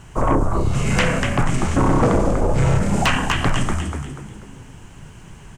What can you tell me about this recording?
Ugly delayed loop.
loop, rhythm